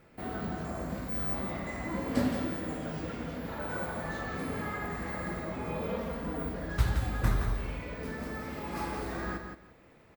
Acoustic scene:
cafe